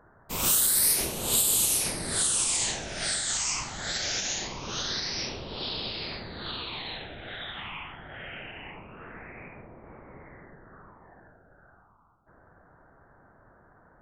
Noise Falling 02
A noise falling.
Ambiance, Ambience, Ambient, AmbientPsychedelic, FX, Falling, Noise, Processed, Sci-fi, Trance